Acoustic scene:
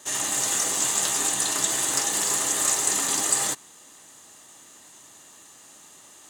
kitchen